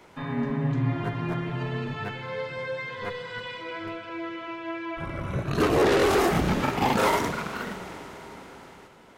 SemiQ intro 12
This sound is part of a mini pack sounds could be used for intros outros for you tube videos and other projects.
intros, delay, introduction, sound-design, soundscape, sound, sound-effect, pad, sci-fi, sfx, experimental, soundeffect, fx, effect